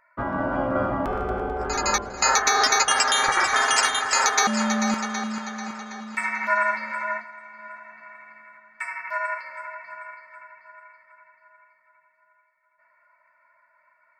keys 001 crazyefx
some keyboard sounds with freaky attitude
dub, efx, experimental, key, reaktor, sounddesign, synth